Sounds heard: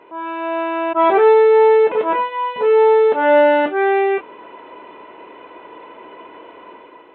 accordion, musical instrument, music